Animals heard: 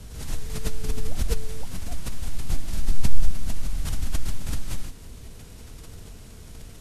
Hawaiian Petrel